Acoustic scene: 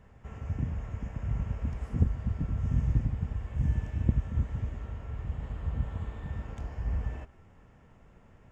residential area